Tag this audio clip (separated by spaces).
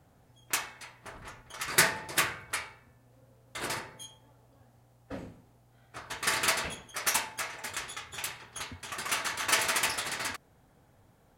metal-door Locker door metallic